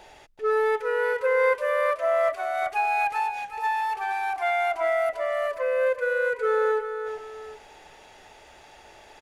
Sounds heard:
wind instrument and woodwind instrument, musical instrument, music